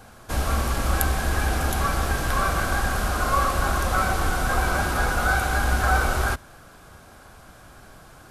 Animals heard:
Canada Goose